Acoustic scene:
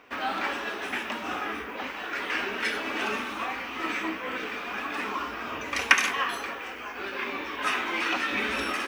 restaurant